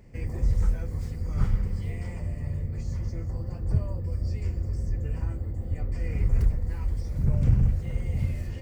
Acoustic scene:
car